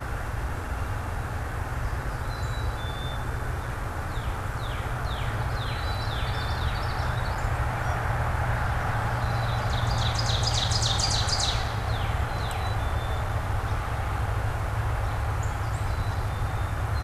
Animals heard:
Black-capped Chickadee, Common Yellowthroat, Northern Cardinal, Ovenbird, unidentified bird